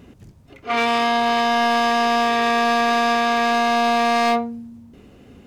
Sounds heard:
bowed string instrument, musical instrument, music